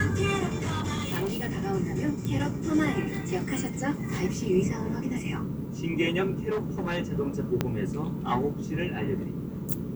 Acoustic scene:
car